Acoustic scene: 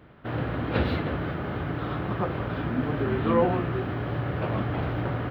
subway